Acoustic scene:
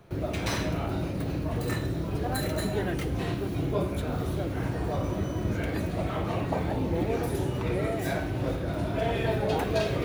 restaurant